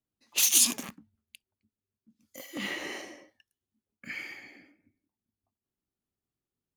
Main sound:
sneeze